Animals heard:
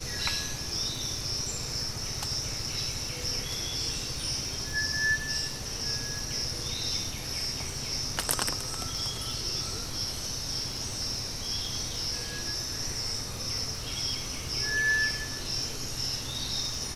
Buff-throated Saltator, Piratic Flycatcher, Undulated Tinamou, White-winged Becard, unidentified bird